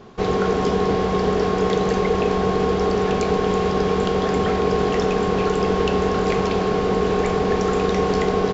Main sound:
pump